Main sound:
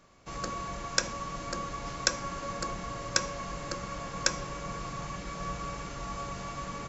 valve